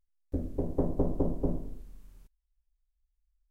Knocking sound with little post production